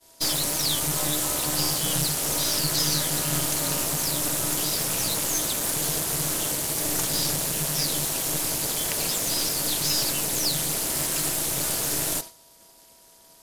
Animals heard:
Hawaii Amakihi